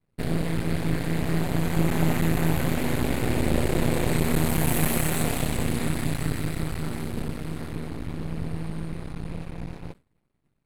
Train arriving Pitlochry
Another of those train arriving and departing recordings, done on Pitlochry station, where I never arrived with the train. Great secondhand bookstore on the platform.Soundman OKM microphones, A3 adapter into R-09HR recorder.
binaural, field-recording, pitlochry, scotland, station, train